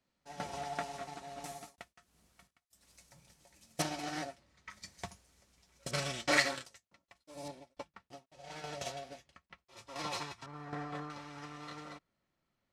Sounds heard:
insect, wild animals, animal